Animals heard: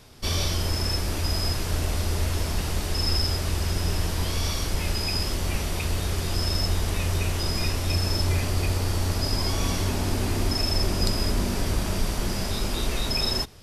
unidentified bird